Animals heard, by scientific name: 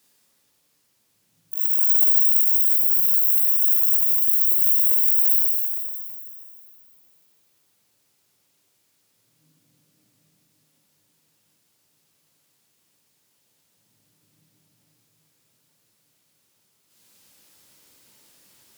Bicolorana bicolor